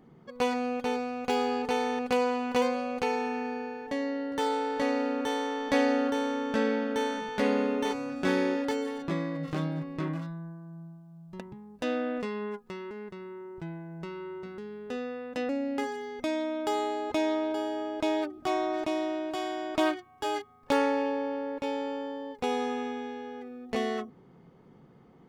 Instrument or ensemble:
acoustic guitar